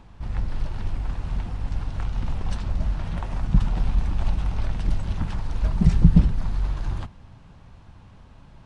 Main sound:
truck